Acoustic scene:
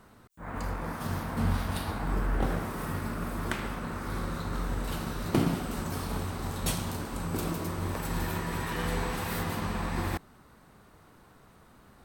elevator